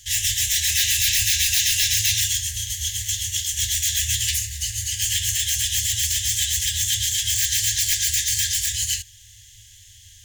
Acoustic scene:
restroom